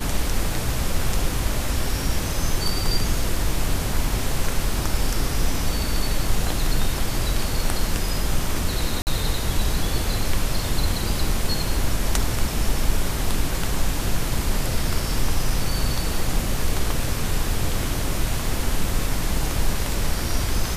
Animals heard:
Black-throated Green Warbler, Winter Wren